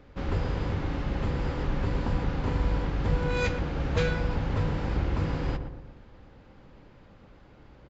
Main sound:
slide rail